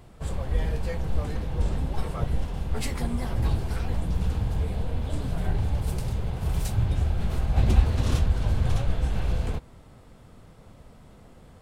Distant Russian trap music heard from a train cabin. Khabarovsk - Yerofey Pavlovich
In corridor. Train steward is listening to trap music in her personal cabin. Sub-divided hi-hats. Moving through the wagon, some radio interference. Recorded with Tascam DR-40.